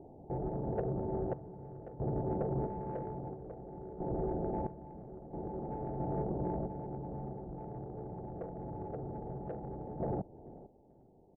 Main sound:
valve